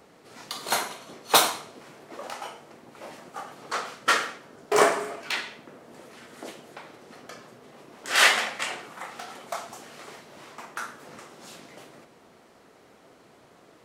FX - manipular objetos de cocina
kitchen, food